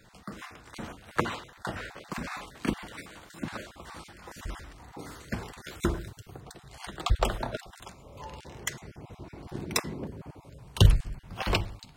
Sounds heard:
footsteps, window open close